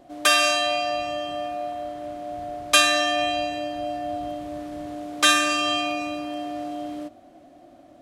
Taken in front of the church on Ilovik, a small Croatian island. It was a windy night, so you can hear wind noise, despite a dead cat.